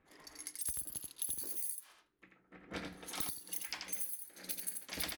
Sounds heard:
keychain